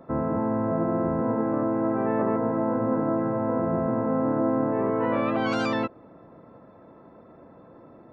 Mugician Synth Jam 2
Made with the Mugician synth app, on an iPad 1.
ambient, atmosphere, drifting, drone, electronic, ipad, lofi, melancholic, microtonal, mood, moody, mugician, multitouch, organ, pad, scifi, synth, synthesizer, vintage